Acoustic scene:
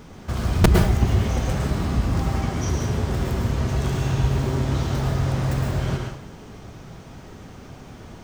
residential area